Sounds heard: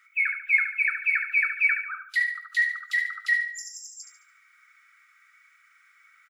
chirp and tweet, bird vocalization and bird call and bird song, bird, wild animals, animal